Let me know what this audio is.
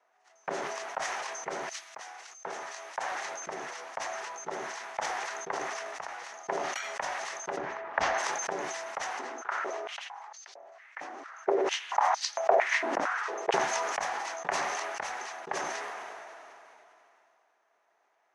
OPEN UP Pt2 Percussion
A collection of samples/loops intended for personal and commercial music production. For use
All compositions where written and performed by
Chris S. Bacon on Home Sick Recordings. Take things, shake things, make things.
acoustic-guitar, beat, drum-beat, Folk, harmony, looping, loops, percussion, rock, samples, synth, vocal-loops